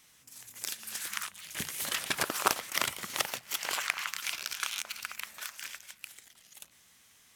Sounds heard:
crumpling and crinkling